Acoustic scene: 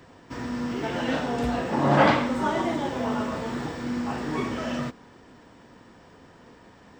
cafe